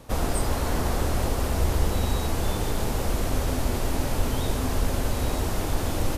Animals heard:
Black-capped Chickadee, Blue-headed Vireo